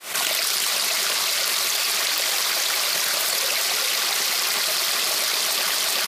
Waterfall Loop
Loopable recording of fast flowing water like waterfall. SOUNDS MUCH BETTER WHEN DOWNLOADED. Recorded with a 5th-gen iPod touch. Edited with Audacity. 0 licence
creek, field-recording, flow, geotagged, loop, purist, river, run, seamless, stream, water, waterfall